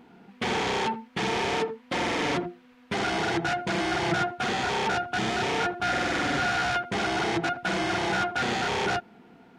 Dark robotic sample 026
Sample taken from Volca FM->Guitar Amp.
artificial, dark, fm, robotic, sample, volca